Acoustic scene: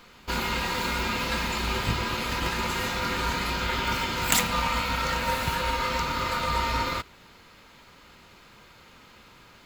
restroom